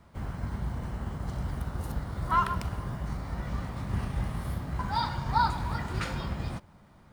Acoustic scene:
park